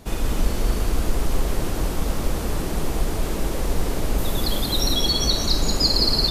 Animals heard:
Black-throated Green Warbler, Hermit Thrush, Winter Wren